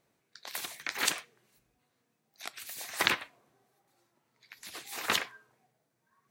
To read, passing pages.